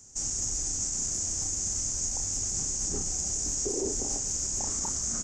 nibble bubbler
underwater, hydrophone, field-recording